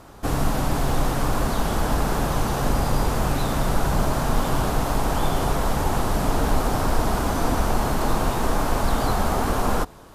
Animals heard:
Black-throated Green Warbler, Red-eyed Vireo